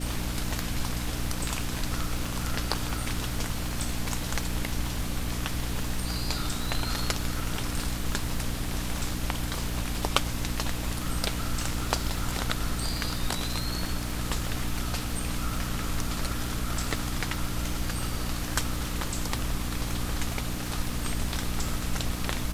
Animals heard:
American Crow, Black-throated Green Warbler, Eastern Wood pewee